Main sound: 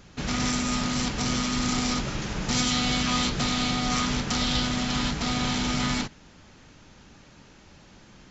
slide rail